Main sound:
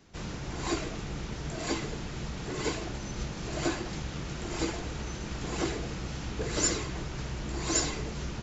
slide rail